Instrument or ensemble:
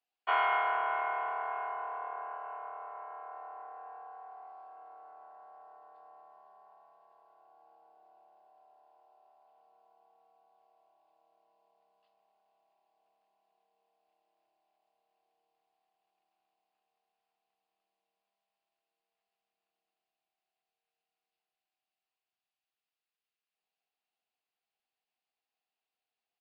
grand piano